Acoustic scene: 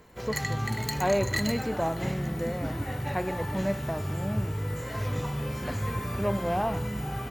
cafe